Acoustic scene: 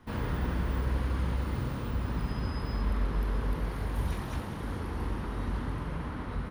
street